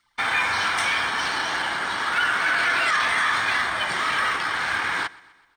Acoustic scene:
residential area